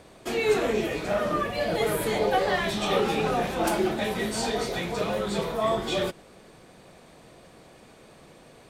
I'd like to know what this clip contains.
Fast Food restaurant2
Inside a American fast-food restaurant from seating area.
atmospheric, people, atmos, ambiance, restaurant, white-noise, background-sound, inside, field-recording, general-noise, background, soundscape, ambient, ambience, urban, fast-food, atmo, walla, atmosphere